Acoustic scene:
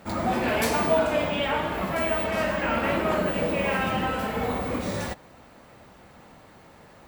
cafe